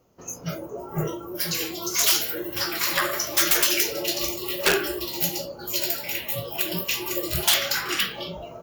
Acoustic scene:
restroom